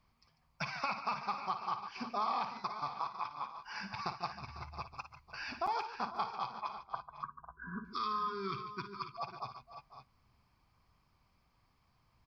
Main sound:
laughter